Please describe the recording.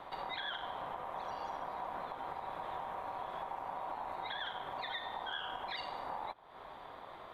morning birds
birds chirping at 4am